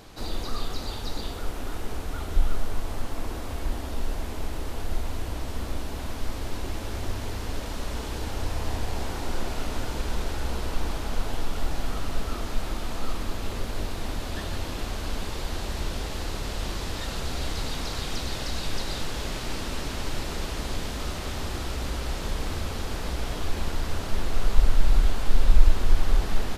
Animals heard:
American Crow, Ovenbird